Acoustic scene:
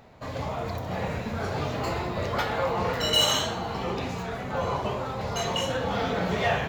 restaurant